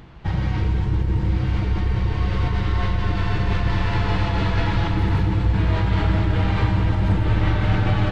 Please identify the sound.
This is not a record. It's faked. I had some four old sound clips, none of them very good. But after mixing them together, the result isn't too bad. You get a sence of realism by all noises that follow an elderly freight train. No star, I know, but I'm sure someone will download because of the slamming, banging, rambling ...
freight, diesel, heavy, train, railway